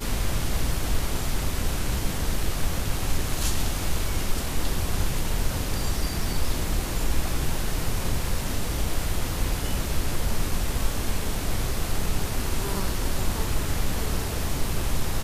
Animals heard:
Yellow-rumped Warbler